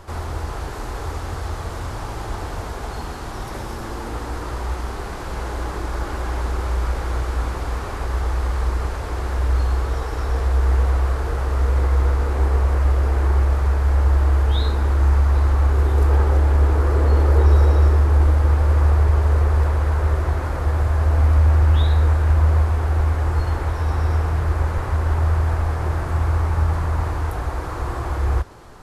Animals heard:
Eastern Towhee